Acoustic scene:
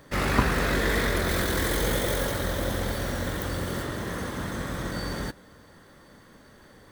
residential area